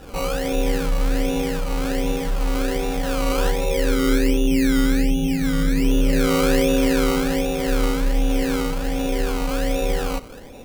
reverberated version of risedrone